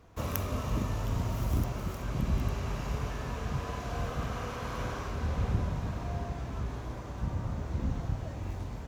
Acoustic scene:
street